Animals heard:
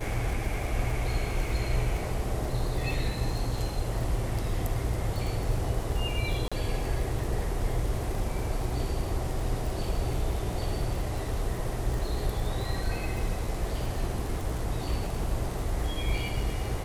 American Robin, Eastern Wood-Pewee, Red-bellied Woodpecker, Wood Thrush